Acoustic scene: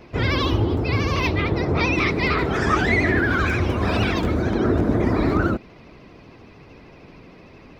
residential area